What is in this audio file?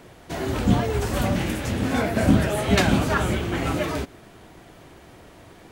Orchestra Pit Perspective End Applause
These are a collection of sounds I took from a recent opera recording. For obvious reasons I could not upload any of the actual performance but I have here some recordings of tuning and audience from the microphone placed in the pit.
With placements limited and under instruction not to have any visible, I had to place these fairly discreetly without suspending the mic's. I used two omni DPA 4090 as a spaced pair around 3 foot above the conductor, and an AKG 414 on a cardioid pickup to the rear.
applause, audience, locationsound, orchestra, theatre